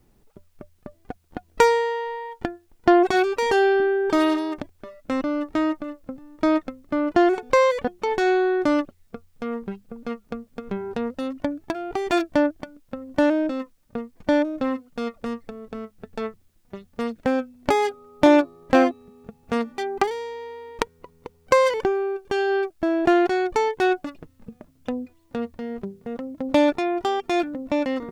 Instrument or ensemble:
acoustic guitar